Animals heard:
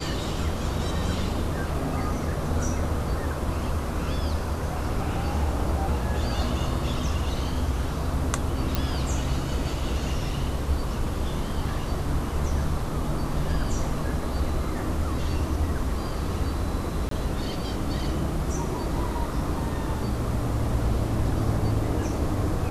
Crimson-fronted Parakeet